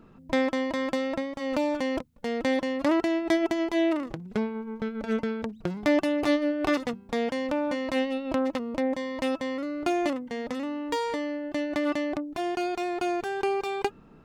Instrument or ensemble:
acoustic guitar